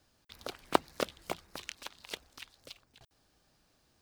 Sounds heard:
run